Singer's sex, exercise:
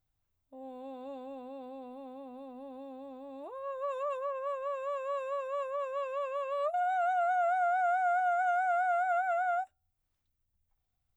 female, long tones